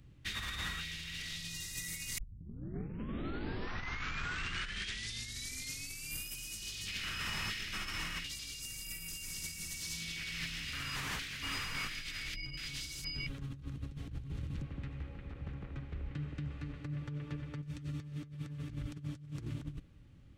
soundnumber DOG41000% dedicatedtoola3hairislong
Dog, horse, Alien, King, EL, sound